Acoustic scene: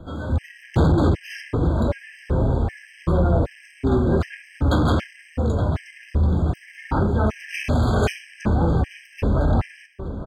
restaurant